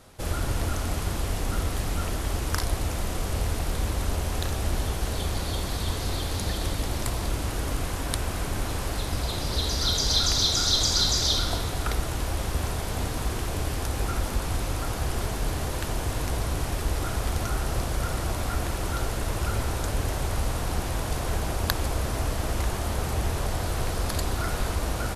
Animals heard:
American Crow, Ovenbird